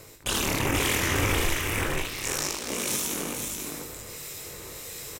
Juicy Fart2
Everybody has to try their hand at making fart noises. Recorded using a Blue Yeti Microphone through Audacity. No-post processing. As can probably be guessed, I made it using my mouth. This is a little more boisterous than the others.
fart, flatulence, liquidy, squish, squishy, thick, wet